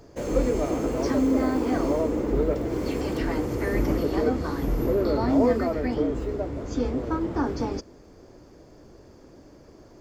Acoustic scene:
subway